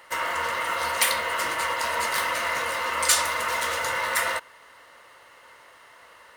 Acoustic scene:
restroom